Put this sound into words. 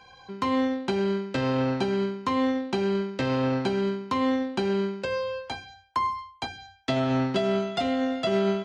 Laptop Piano Practice
Me practicing using the laptops keyboard.
Synth, practice